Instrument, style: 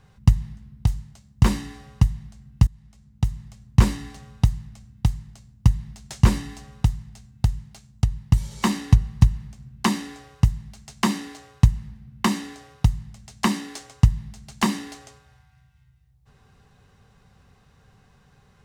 drum kit, rock